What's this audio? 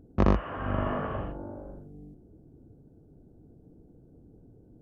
Please refer to the first sample of this sample pack for a detailed description of how the samples where generated.This sample was created by the addition of a granulator plug in (KTG Granulator) to the setup used to produce the samples.This sound has a strong attack followed by a reverberating component and sounds very artificial. Like the sound a giant sci-fi robot would produce...
digital, glitch, granular, reverberation, sci-fi